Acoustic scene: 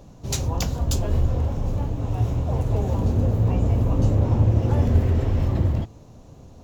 bus